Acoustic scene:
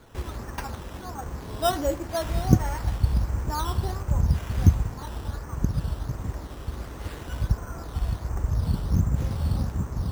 residential area